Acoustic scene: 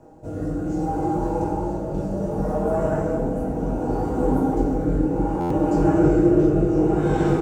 subway